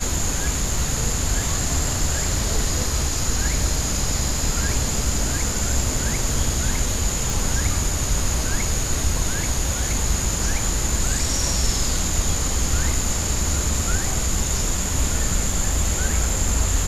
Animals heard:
Gray-headed Chachalaca, Tropical Kingbird